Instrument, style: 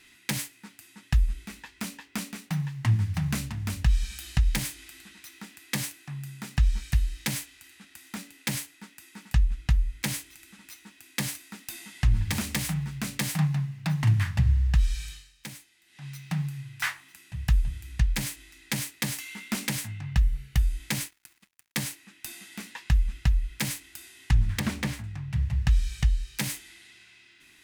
drum kit, rock